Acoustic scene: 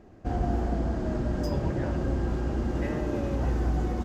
subway